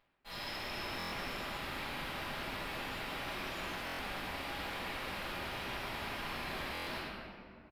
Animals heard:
Brown Creeper, Winter Wren